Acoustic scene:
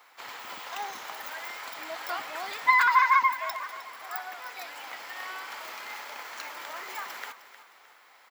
street